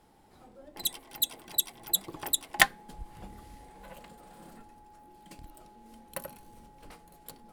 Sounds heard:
mechanisms